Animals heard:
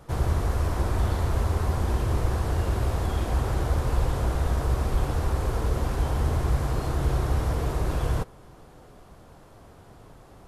unidentified bird